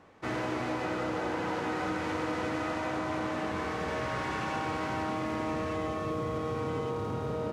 stump pad 2
A very noisy field recording of instruments on a crowded street fed through a granulizer.
sci-fi, atmosphere, horror, breathy, detuned, noise, evil, pad